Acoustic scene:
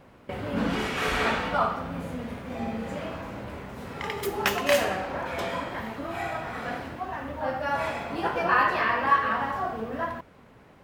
restaurant